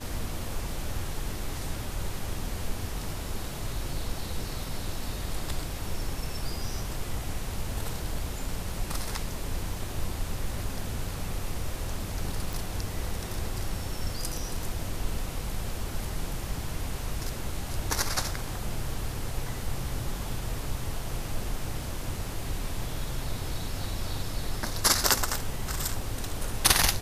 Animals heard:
Black-throated Green Warbler, Ovenbird